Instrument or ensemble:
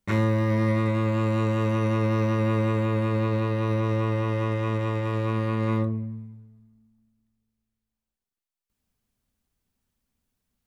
cello